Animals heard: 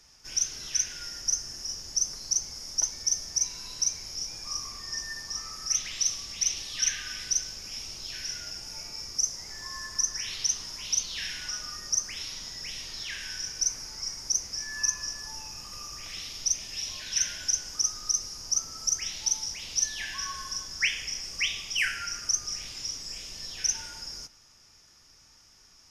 Black-capped Becard, Black-faced Antthrush, Bright-rumped Attila, Hauxwell's Thrush, Screaming Piha, Thrush-like Wren